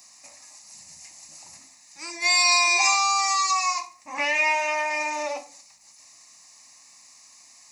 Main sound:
sheep or goat bleat